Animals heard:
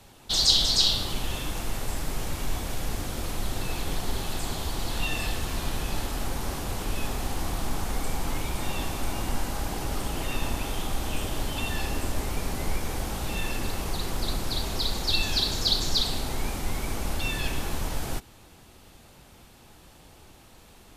Blue Jay, Ovenbird, Red-eyed Vireo, Tufted Titmouse